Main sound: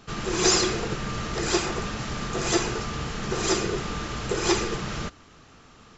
slide rail